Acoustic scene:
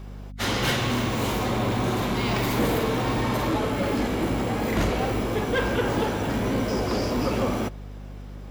cafe